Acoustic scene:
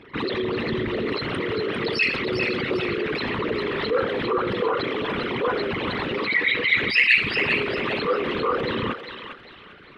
park